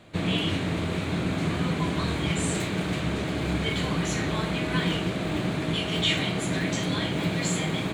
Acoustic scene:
subway